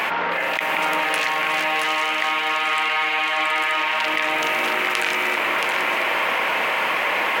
Dark Myst Crime Detective Poirot Scherlock Scary Sad Mood Atmo Amb Soundscape Cinematic Surround